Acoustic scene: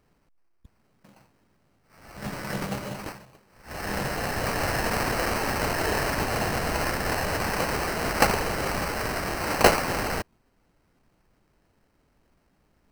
kitchen